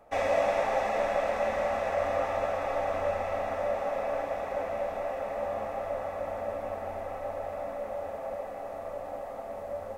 Hail Jah Rastafari - A Cappella Chant with echo/delay
delay, hail, hail-jah-rastafari, rasta, reverb